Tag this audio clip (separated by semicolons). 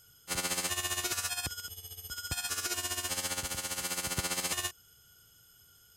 noise; feedback; machinery; weird; machine; glitch; mechanical; computer; robotic; robot